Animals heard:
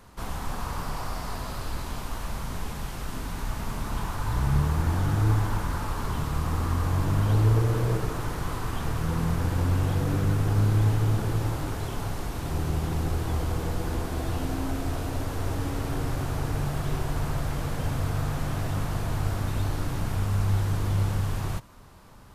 Pine Warbler, Red-eyed Vireo